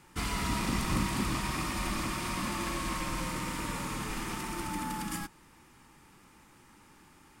Rewinding the tape in the VCR it slows down when it gets close to the end of the tape before stopping.Recorded with the built in mics on my Zoom H4 inside the tape door.
drone, motor, rewind, tape, transport, vcr, whir